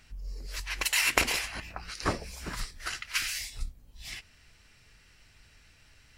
Turning paper page 1
Turning paper pages.
{"fr":"Tourner des pages en papier 1","desc":"Manipulation de pages en papier.","tags":"papier page feuille feuillet"}